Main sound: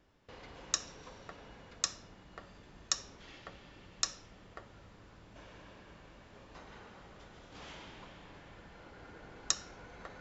valve